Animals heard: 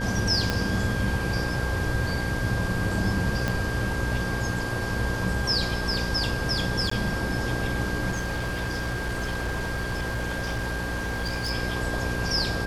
Social Flycatcher